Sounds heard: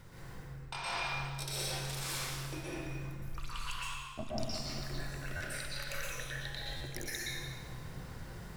fill (with liquid), glass, liquid